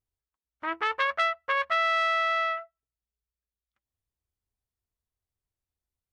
Charge in A
air, blow, charge, mus152, Trumpet, water